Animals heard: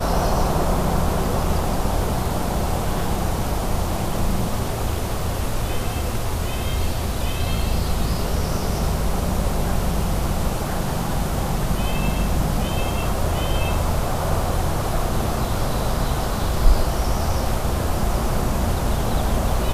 American Goldfinch, Northern Parula, Ovenbird, Red-breasted Nuthatch